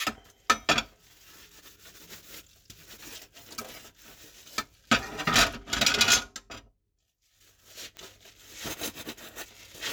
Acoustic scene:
kitchen